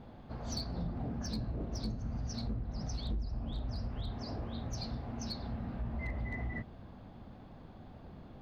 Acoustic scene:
park